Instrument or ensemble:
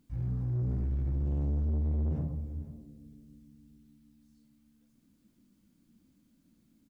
bass drum